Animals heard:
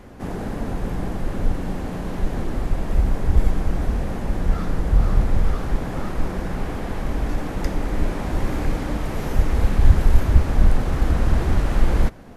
American Crow